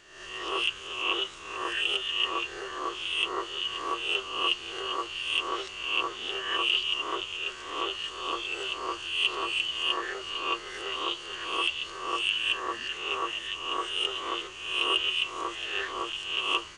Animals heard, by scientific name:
Boana faber, Elachistocleis bicolor, Scinax perereca, Sphaenorhynchus surdus